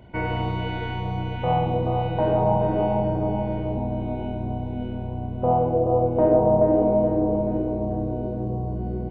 A Song From Father To Son
analog, relaxing, slow, smooth, spacey, synthesizer